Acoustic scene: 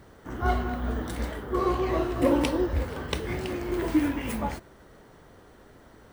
park